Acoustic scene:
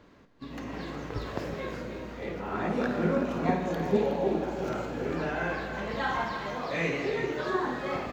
crowded indoor